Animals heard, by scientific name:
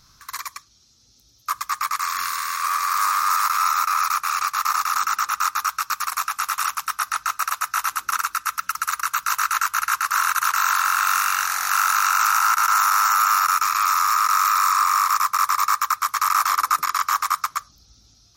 Magicicada septendecim